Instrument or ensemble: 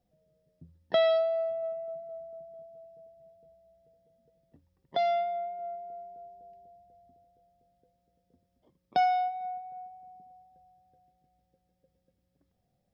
electric guitar